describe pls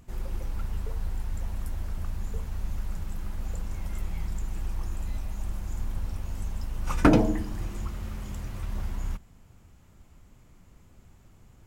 fill kart and go
I fill the tank of a Drift 2 go kart with a 6.5 HP motor in a shed, then drive off.
Theres an annoying bird that's always making noise outside the shed.
65, fill, go, HP, kart, petrol, tank